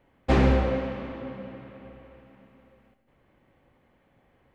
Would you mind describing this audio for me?
⇢ GREAT Synth 2 C
Synth C. Processed in Lmms by applying effects.